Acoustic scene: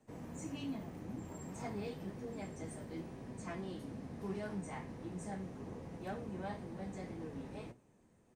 bus